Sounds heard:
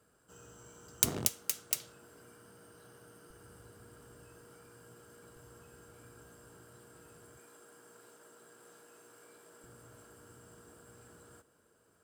fire